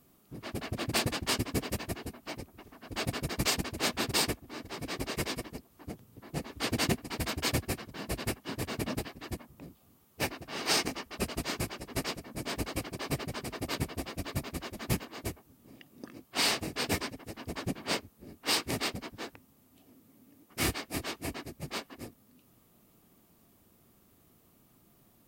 Dog - Snif - Sniffing - Animal - Breathing - Search
Animal, Breath, Breathing, Dog, Dogs, Search, Searching, Snif, Sniffing